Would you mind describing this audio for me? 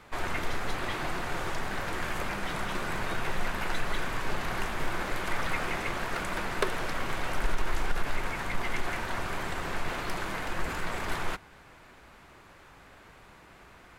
Short clip of heavy rain and birdsong.
Recorded with a rode NT-5 placed outside window pointing down towards gazebo roof.
Used Compression on sample
Raindrops, England, birds, Outside